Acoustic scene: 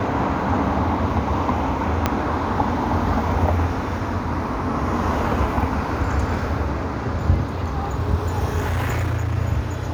street